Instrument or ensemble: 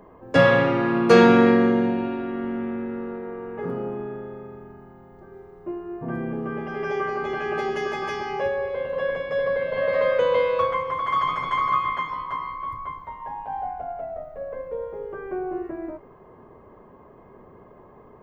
solo piano